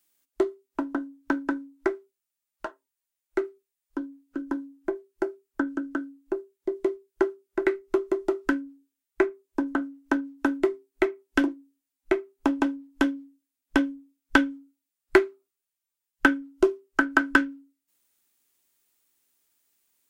A wooden Guatemalan drum being played clunkily.
drum, Guatemalan, improvised, percussion, rhythm, wood